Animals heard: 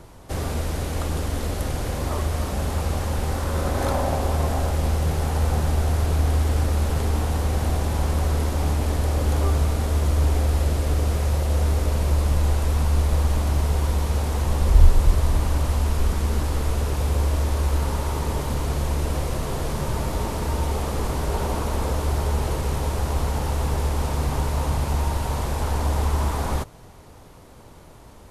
Canada Goose